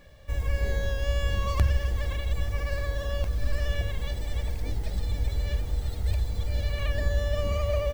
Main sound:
mosquito